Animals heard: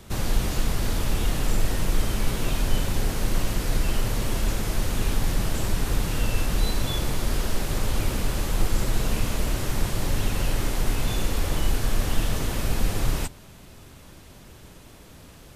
Hermit Thrush, Ovenbird, Red-eyed Vireo